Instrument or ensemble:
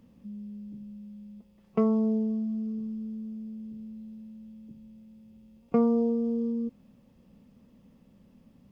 electric guitar